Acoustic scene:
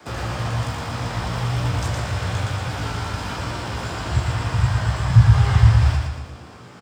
residential area